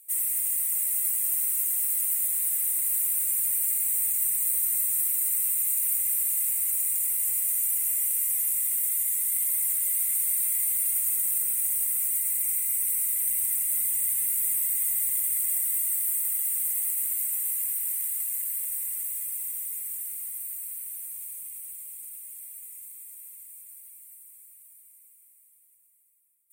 Hot steam leaking from a pipe. It's actually made from a ticking noise "Fast Ticking Slowing Down" with paulstretch applied in Audacity
ambiance, ambience, ambient, atmo, atmos, atmosphere, audacity, background, background-sound, boiling, field-recording, fog, hiss, hot, ice, leaking, nature, noise, paulstretch, pipe, smoke, soundscape, steam, warm, water, white-noise